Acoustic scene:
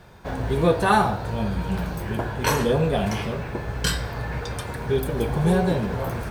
restaurant